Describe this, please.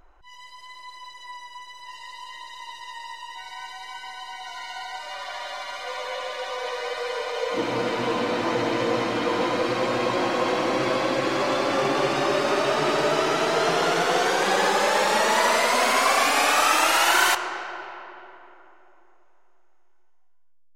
Horror movie strings
This sound effect was made with two tremolo string SoundFonts, pitch bend, and about 2 seconds of reverberation as sweetener. Not perfect, but passable. Use it in anything you like, but please give a little credit to the creator.
strings, orchestra, tremolo, film, movie, cinematic, horror, scary, creepy, glissando